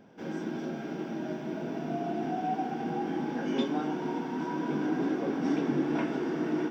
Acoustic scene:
subway